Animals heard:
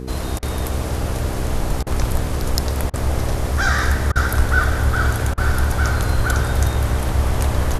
American Crow, Black-capped Chickadee